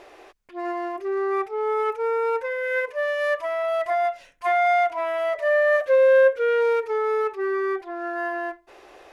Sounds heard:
wind instrument and woodwind instrument, musical instrument, music